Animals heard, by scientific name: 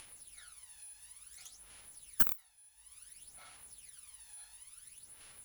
Phaneroptera nana